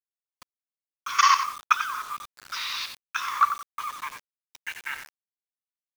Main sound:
cough